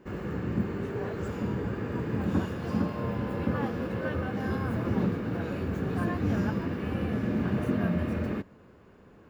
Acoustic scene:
subway